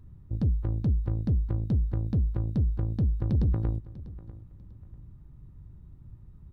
Short beat that loops nicely
Just a simple little thing i made in the free & open source DAW called LMMS.
It would be very fun if you left a comment on how you used this, I would be interested to hear.